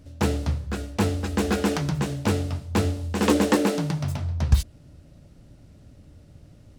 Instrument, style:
drum kit, rock